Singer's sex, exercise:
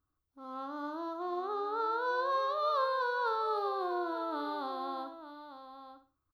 female, scales